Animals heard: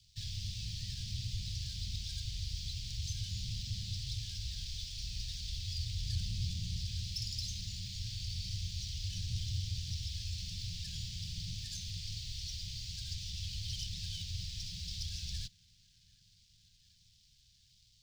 Gray-cowled Wood-Rail